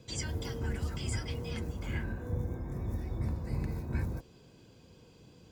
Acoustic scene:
car